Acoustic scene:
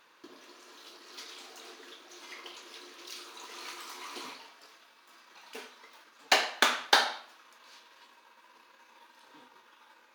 restroom